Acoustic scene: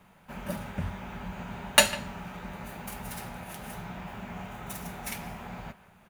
kitchen